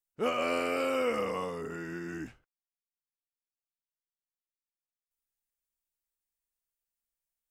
Toni-PitchedScream2
Pitched Scream recorded by Toni
pitched, scream, voice